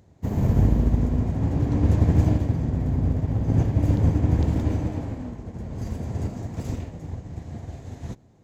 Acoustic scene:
bus